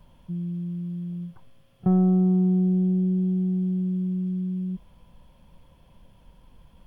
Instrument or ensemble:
electric guitar